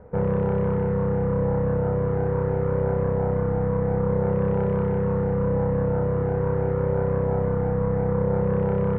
A deep ambient drone created with Nord Modular synth.
sound-design, hum, deep, ambient, peaceful, digital, pad, synth, swell, nord, drone, low